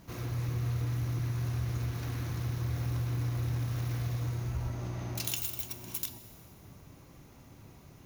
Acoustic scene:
kitchen